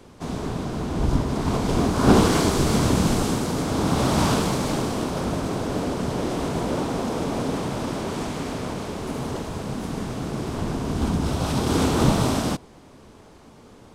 waves breaking and splashing in Dyrholaei Peninsula, near Vik (Vík í Mýrdal, the southernmost village in Iceland). Shure WL183, FEL preamp, Edirol R09 recorder